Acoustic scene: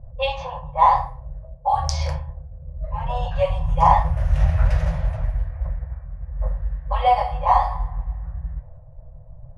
elevator